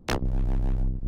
Analog Drum Kit made with a DSI evolver.